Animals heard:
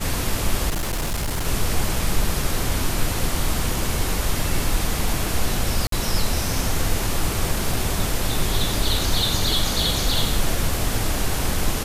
Black-throated Blue Warbler, Ovenbird